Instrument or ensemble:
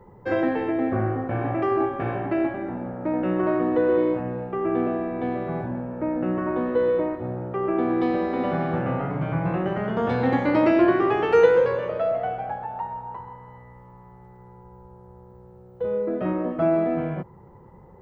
solo piano